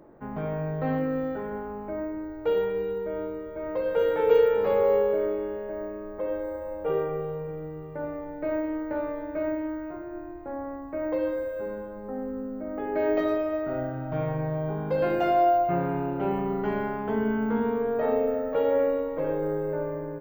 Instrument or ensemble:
solo piano